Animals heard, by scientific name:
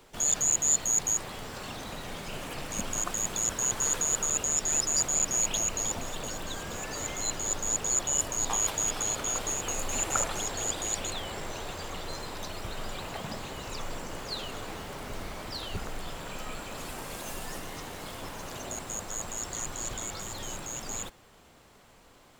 Natula averni